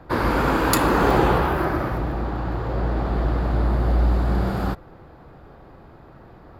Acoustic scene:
street